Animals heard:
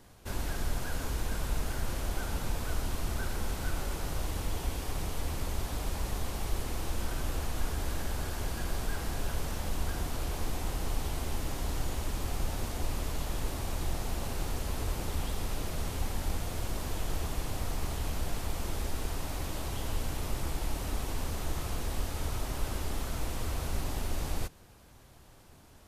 American Crow